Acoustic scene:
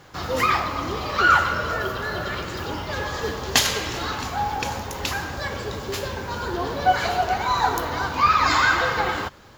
park